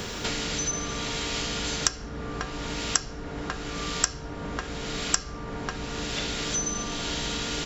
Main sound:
valve